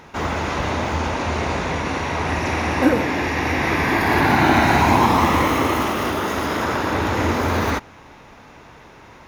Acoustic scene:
street